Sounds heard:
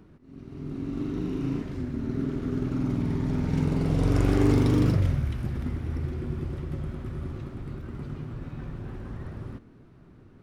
car passing by, car, motor vehicle (road), vehicle